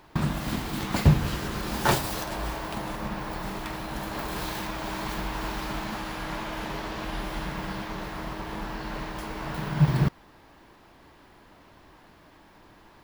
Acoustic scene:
elevator